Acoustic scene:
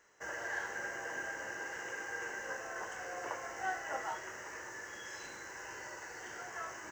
subway